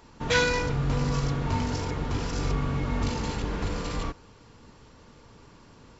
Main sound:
slide rail